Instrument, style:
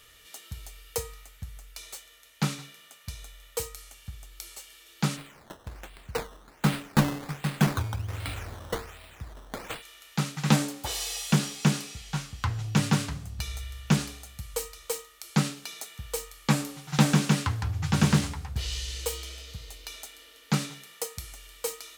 drum kit, rock